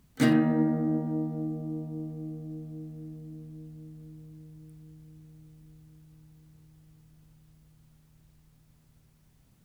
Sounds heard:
acoustic guitar, strum, guitar, plucked string instrument, musical instrument, music